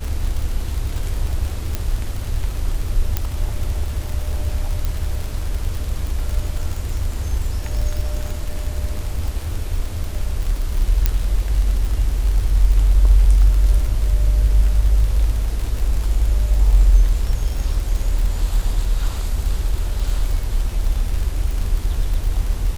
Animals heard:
American Goldfinch, Black-and-white Warbler